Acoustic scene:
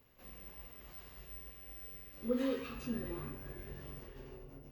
elevator